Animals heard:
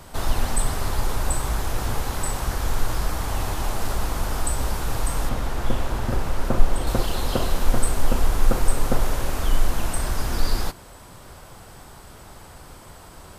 Eastern Wood pewee, Mourning Warbler